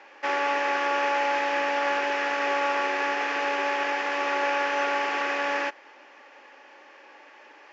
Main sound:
fan